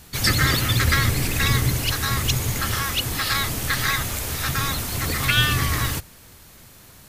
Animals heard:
Egyptian Goose